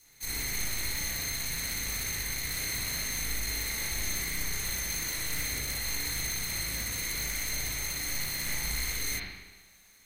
jump-scare
made in audacity very loud jumpscare
jumpscare, loud, screamer